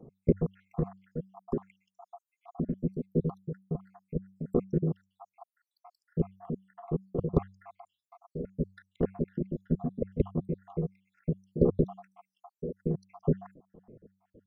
weird synthetic rolled drum